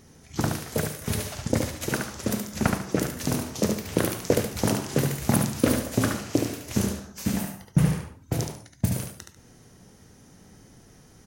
Running down stairs
Running down concrete stairs
floor, boots, steps, stomp, footsteps, foley, walking, running, indoors, stairs, shoes, walk